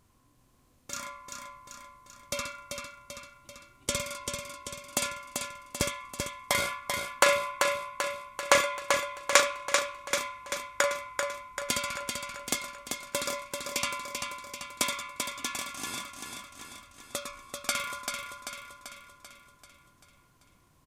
Tin can again....